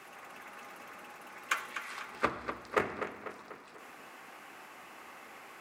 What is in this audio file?
AMBIENTES DE FOLEY sonido del auto puertas al cerrar